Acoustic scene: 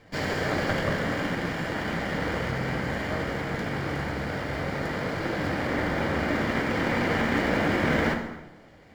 street